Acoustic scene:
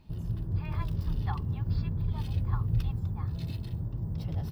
car